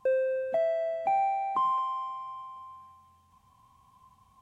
Tannoy chime 01
An imitation of a chime you might hear before an announcement is made.
chime, melody